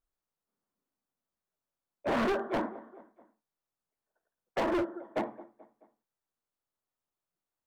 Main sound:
cough